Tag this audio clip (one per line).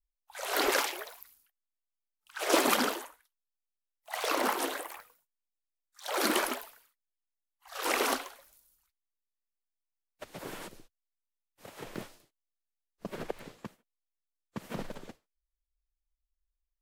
Footstep
Footsteps
dirty
feet
field-recording
foot
game
ground
snow
step
tile
video
walk
water